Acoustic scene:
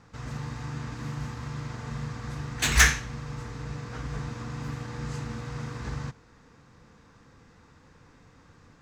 restroom